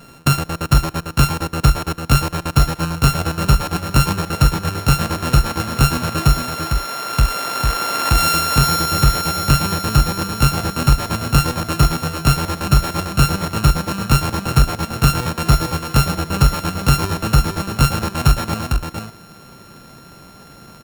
Loop Run For Your Life 00
A music loop to be used in fast paced games with tons of action for creating an adrenaline rush and somewhat adaptive musical experience.
battle, game, gamedev, gamedeveloping, games, gaming, indiedev, indiegamedev, loop, music, music-loop, victory, videogame, Video-Game, videogames, war